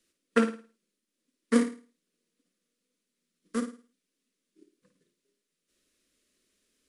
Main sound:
insect buzz